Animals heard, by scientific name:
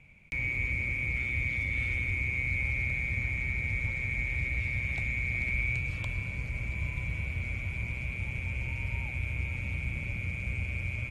Gryllotalpa orientalis